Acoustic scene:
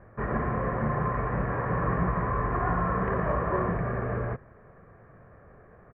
cafe